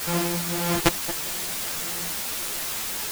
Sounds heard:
camera, mechanisms